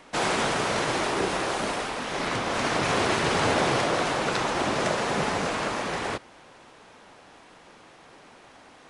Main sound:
waves